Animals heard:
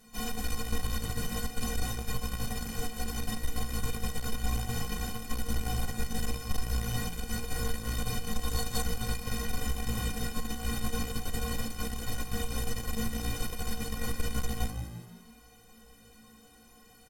Black-throated Green Warbler